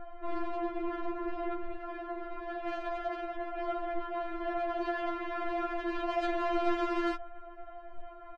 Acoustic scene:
residential area